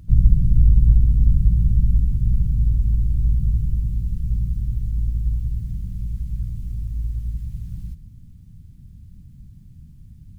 Rumble sound for many use. Use your imagination.